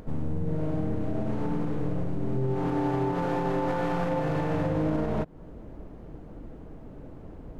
A kind of calling as the voice returns realizing it is ones own.